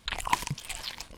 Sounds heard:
chewing and mastication